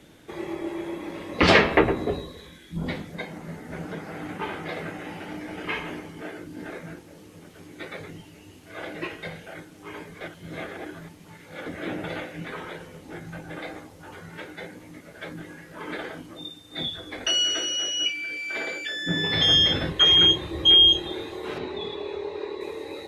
Elevator record20151219023732
calling the elevator. then background noise of it moving.
background-noise, elevator, opening